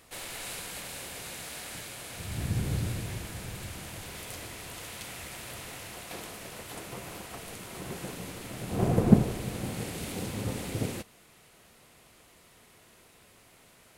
1:18 of going away storm with few far strikes at the end.